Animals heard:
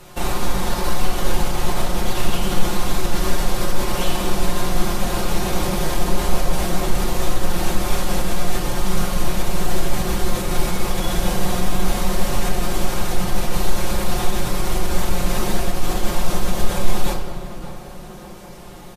Hermit Thrush, Red-eyed Vireo